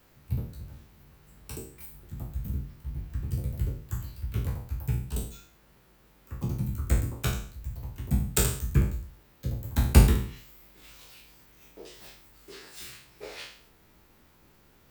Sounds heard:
footsteps, keyboard typing